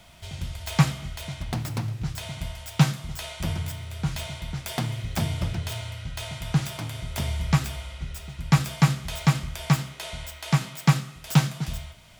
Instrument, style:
drum kit, latin